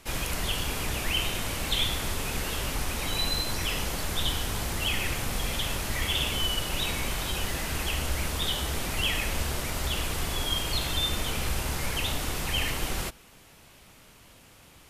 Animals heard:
American Robin, Hermit Thrush